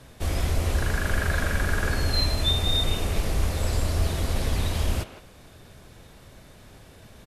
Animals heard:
Black-capped Chickadee, unidentified bird